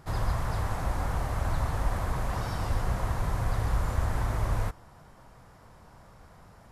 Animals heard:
American Goldfinch